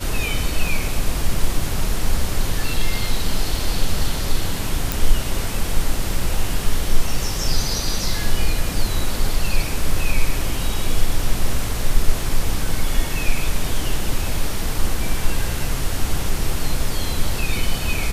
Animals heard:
Black-throated Blue Warbler, Chestnut-sided Warbler, Ovenbird, Tufted Titmouse, Wood Thrush